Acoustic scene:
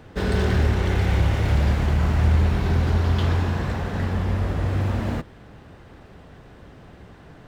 residential area